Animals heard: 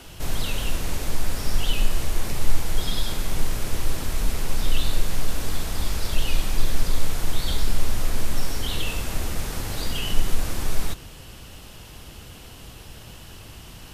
Ovenbird, Red-eyed Vireo